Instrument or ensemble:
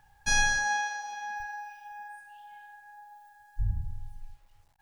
harpsichord